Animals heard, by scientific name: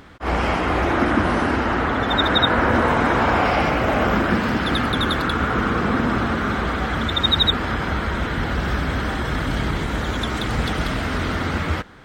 Teleogryllus emma